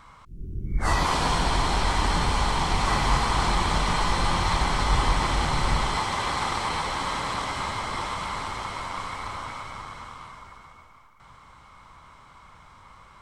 whisper inhalish1
Just some examples of processed breaths form pack "whispers, breath, wind". Extreme time-stretching (granular) and reverberation.
suspense, noise, breath, steam, processed